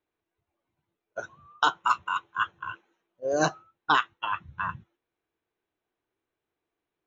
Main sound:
laughter